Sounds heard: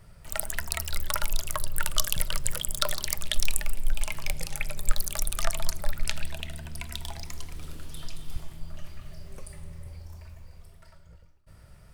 liquid